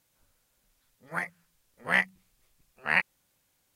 Human impersonation of a duck. Captured with Microfone dinâmico Shure SM58.
animals, quack, 3naudio17, duck